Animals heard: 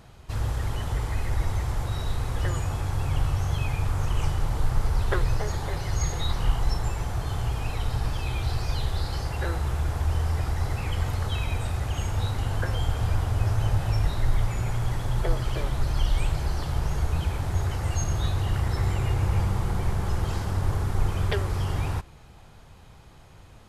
American Robin, Common Yellowthroat, Song Sparrow